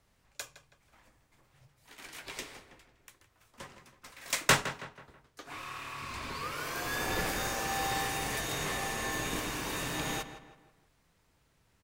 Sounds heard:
footsteps, light switch, vacuum cleaner